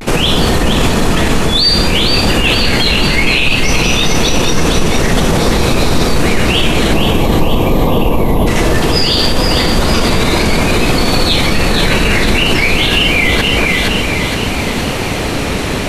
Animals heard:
Red-billed Leiothrix